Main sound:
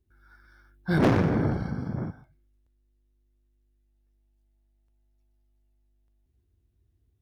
sigh